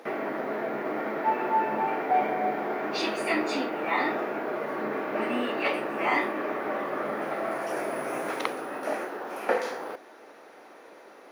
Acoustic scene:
elevator